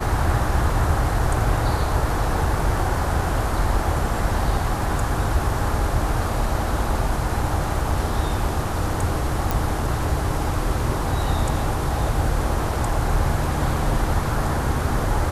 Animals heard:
Blue Jay